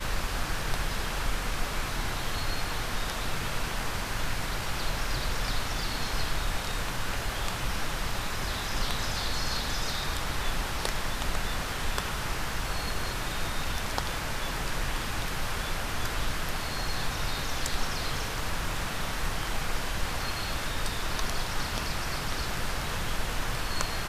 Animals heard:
Black-capped Chickadee, Ovenbird